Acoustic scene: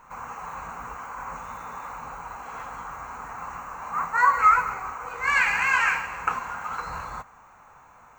park